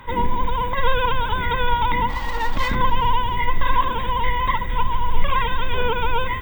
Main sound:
mosquito